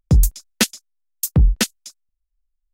This Is A Minimal Pop/Dance Beat At 120 bpm.
break, dance, house, 120-bpm, electro, club, pop